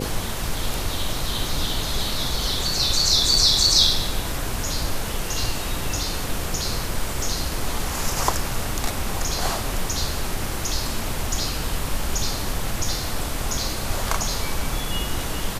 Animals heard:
Hermit Thrush, Least Flycatcher, Ovenbird